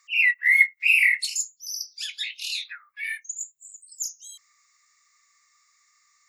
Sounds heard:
bird, wild animals, animal